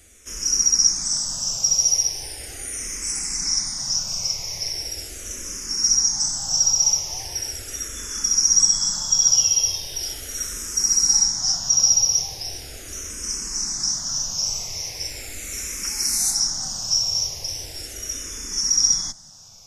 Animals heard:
Amazonian Grosbeak, Black-faced Antthrush, Golden-crowned Spadebill, Plumbeous Antbird, Ruddy Pigeon, Thrush-like Wren, unidentified bird